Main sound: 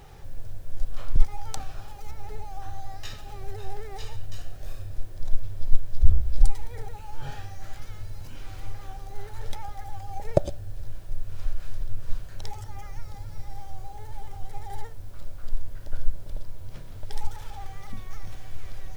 mosquito